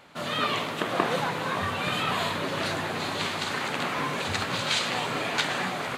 Recorded 11:00 PM. Recorded with an iPhone. Not very loud fireworks. Almost the new year! Just gotta record 11:30 and 12:00. Happy new year everybody!